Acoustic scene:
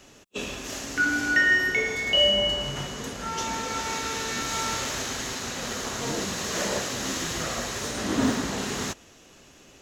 subway station